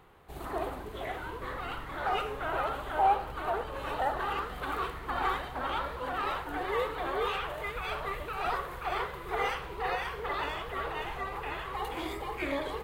Recording of sea lions at pier 39 in San Francisco. Binaural recording. Soundman OKM II Studio microphones into a Sony minidisc recorder.
Sea, lions, 39, pier, Field-Recording, San, binaural, Francisco